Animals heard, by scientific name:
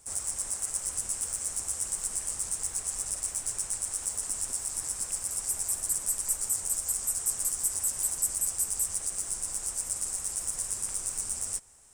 Atrapsalta collina